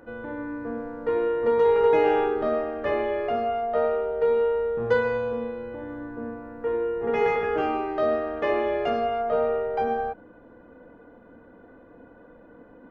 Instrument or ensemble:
solo piano